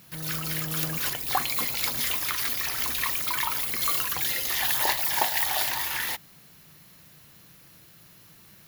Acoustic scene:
kitchen